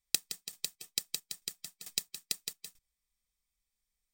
hi hat loop